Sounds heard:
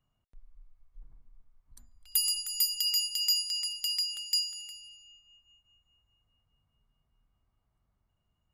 bell